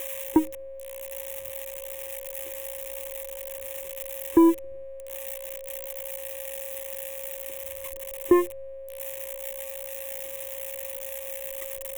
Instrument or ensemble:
electric guitar